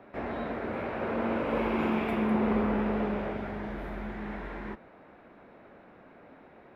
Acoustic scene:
street